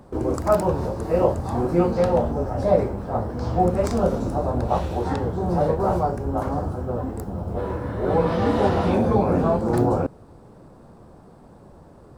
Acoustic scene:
crowded indoor